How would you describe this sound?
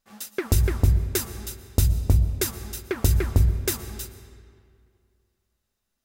drum loop with big distorted rasta bass drum beat and panned syndrum sounds. actually 95.05 bpm. 2003
breakbeats, iyabingi, drum-loops, drums, 95, loops, bpm, breaks